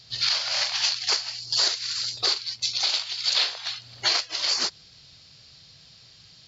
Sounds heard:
walk and footsteps